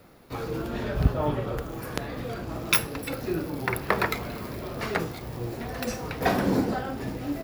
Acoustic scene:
restaurant